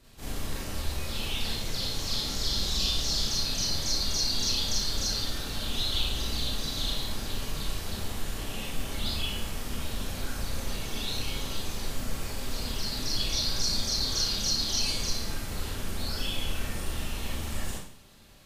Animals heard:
American Crow, Hermit Thrush, Ovenbird, Red-eyed Vireo